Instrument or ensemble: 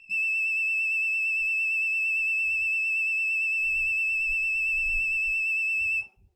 renaissance organ